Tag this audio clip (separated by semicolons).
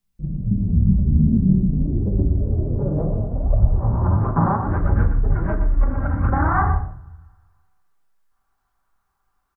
effect; experiment; film; fx; soundesing; suspense; tense; thrill; transformers